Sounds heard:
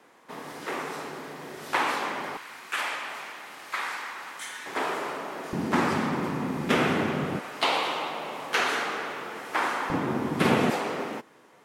walk and footsteps